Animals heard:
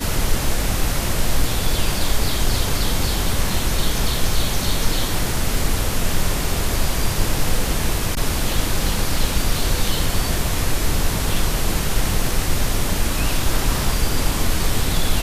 Ovenbird, Red-eyed Vireo